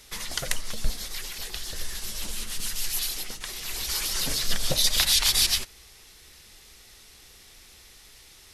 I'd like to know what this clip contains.
TCR Sonicsnaps HCFR Anouck,Naïg,Florine,Clara chalk
france, pac, sonicsnaps, TCR